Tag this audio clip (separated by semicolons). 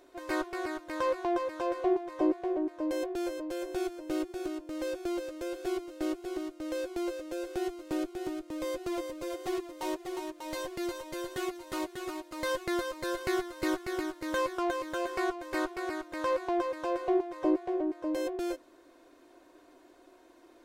synth; acid